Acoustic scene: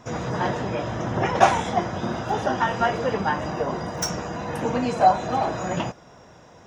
subway